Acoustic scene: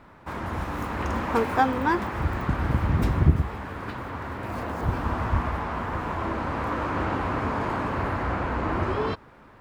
street